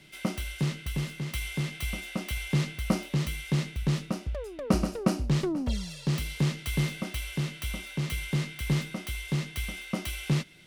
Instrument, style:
drum kit, afrocuban